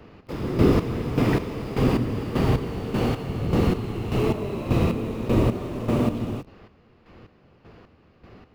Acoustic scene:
subway station